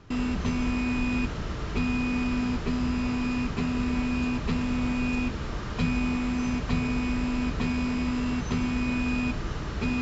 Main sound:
slide rail